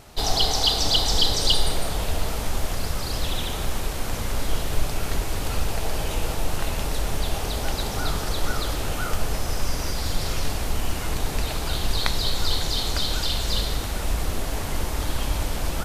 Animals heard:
American Crow, Chestnut-sided Warbler, Mourning Warbler, Ovenbird, Red-eyed Vireo